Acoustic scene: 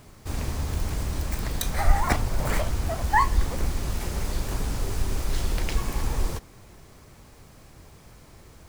park